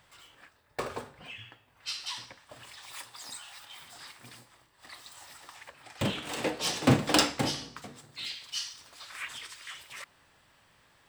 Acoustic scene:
kitchen